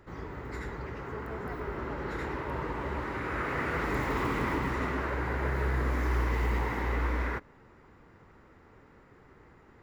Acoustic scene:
residential area